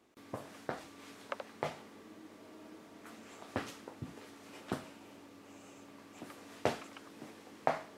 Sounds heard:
walk and footsteps